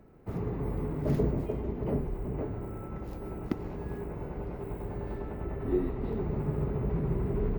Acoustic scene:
bus